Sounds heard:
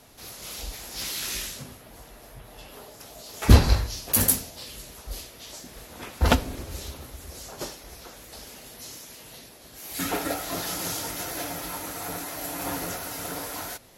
running water, window open close